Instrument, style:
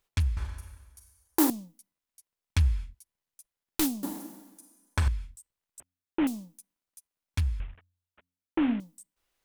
drum kit, rock